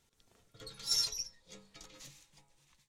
an old mailbox being opened. recorded with a sennheiser mkh 8060 on a Zoom F8